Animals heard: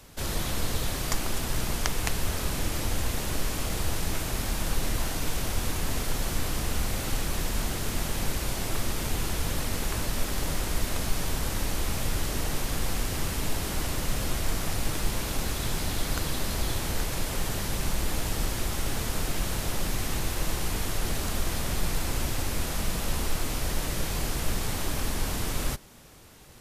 Ovenbird